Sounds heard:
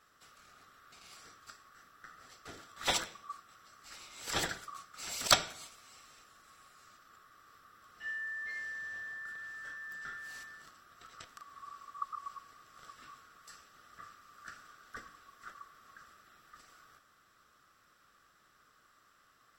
bell ringing, footsteps